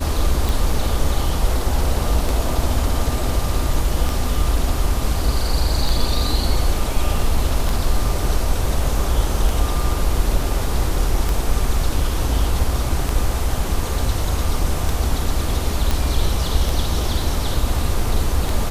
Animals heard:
Eastern Wood pewee, Ovenbird, Pine Warbler